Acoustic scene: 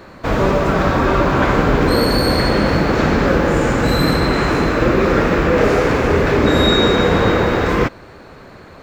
subway station